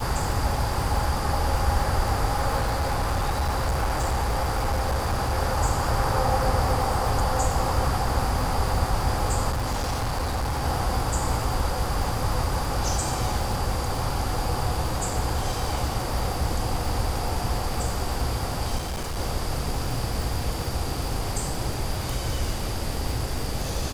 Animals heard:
unidentified bird